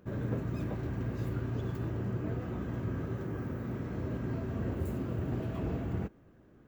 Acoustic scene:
subway